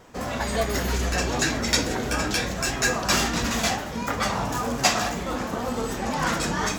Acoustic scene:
restaurant